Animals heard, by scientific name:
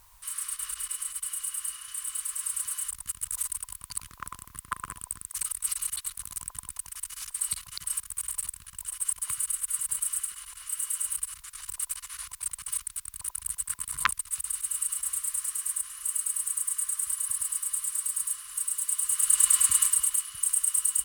Tettigonia viridissima